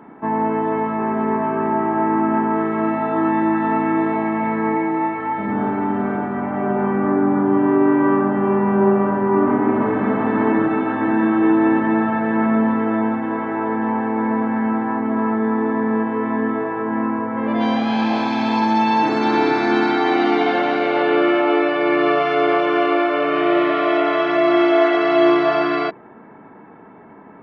Made with the Mugician synth app, on an iPad 1.